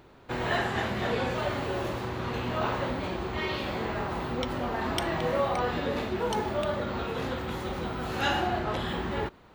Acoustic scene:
restaurant